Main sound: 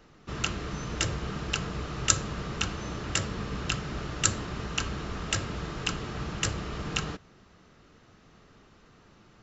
valve